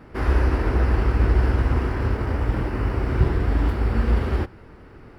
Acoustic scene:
street